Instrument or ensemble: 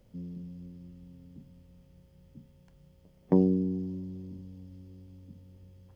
electric guitar